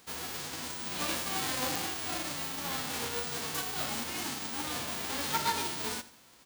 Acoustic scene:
cafe